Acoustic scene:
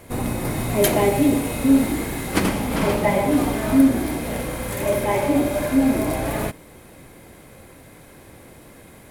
subway station